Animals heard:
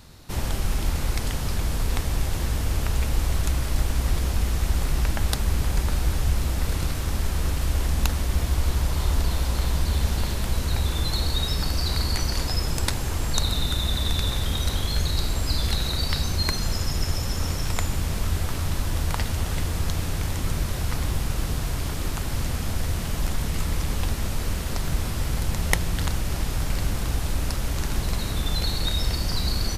Ovenbird, Winter Wren